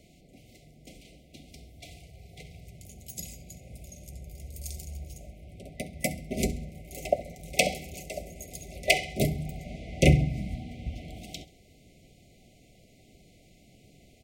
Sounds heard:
door open close, footsteps, keychain